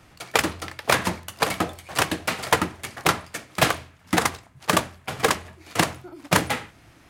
Ecole Olivier Métra, Paris. Field recordings made within the school grounds. Pupils tap the tables with their pencil cases.